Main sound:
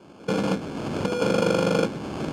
slide rail